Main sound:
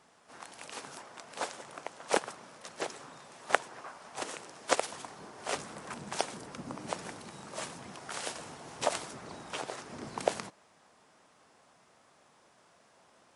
lawn mower